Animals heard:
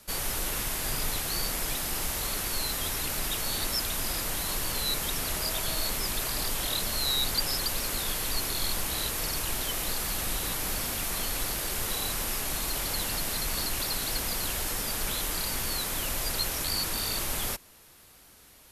Eurasian Skylark